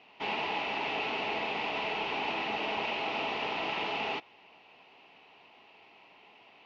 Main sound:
fan